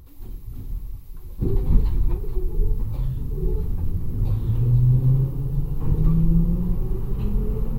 Budapest Metro line 2. The train is going deeper and deeper into the ground between station Stadionok and station Keleti Pályaudvar.
Stereo remix.
railway, subway, vehicle, horror, train, fast, budapest, motor, thriller, metro, field-recording